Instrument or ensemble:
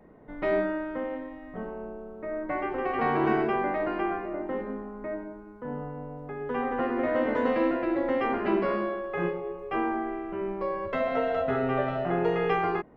solo piano